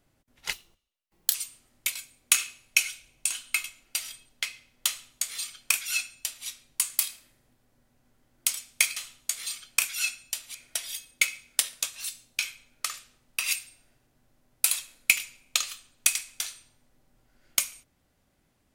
Sound Design Sword Clanging edited
Recorded myself and my roommate sparring with daggers, all of our sounds are removed and it is only the clashing of the weapons. Enjoy.